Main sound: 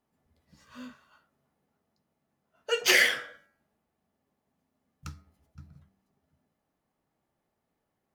sneeze